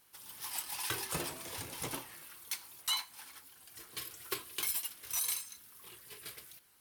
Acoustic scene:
kitchen